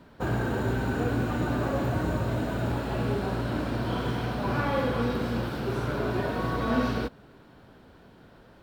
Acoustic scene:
subway station